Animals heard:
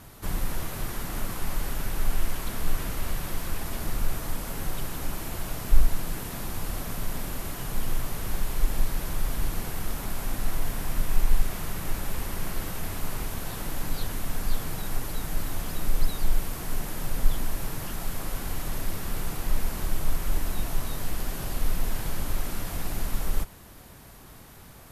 American Pipit, Gray-crowned Rosy-Finch